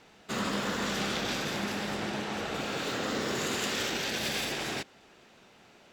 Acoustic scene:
street